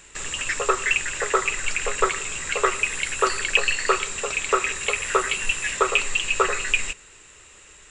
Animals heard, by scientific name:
Boana bischoffi, Boana faber, Boana leptolineata, Sphaenorhynchus surdus